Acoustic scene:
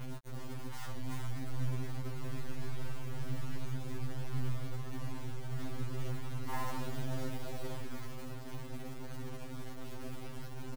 elevator